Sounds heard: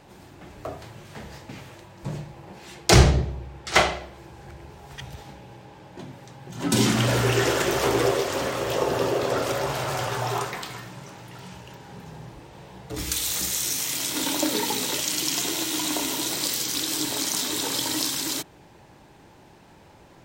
door open close, footsteps, running water, toilet flushing